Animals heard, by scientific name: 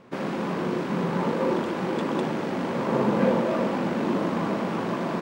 Chorthippus biguttulus